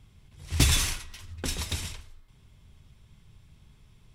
bang crash
The sound of a shopping cart going up the stairs. (Used in a production of Sideways Stories from Wayside School - a sound that scares the children, but then when we see the shopping cart we realize what it is) Created by recording a shopping cart with some stuff in it going down a step. Loopable.
metal, stairs, shopping-cart, crash, bang-crash, rattle